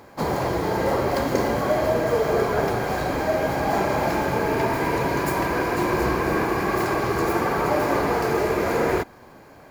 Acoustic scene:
subway station